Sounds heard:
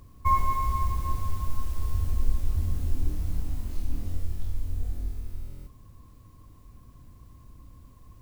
piano, keyboard (musical), musical instrument, music